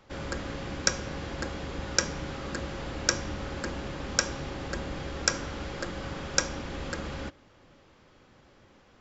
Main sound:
valve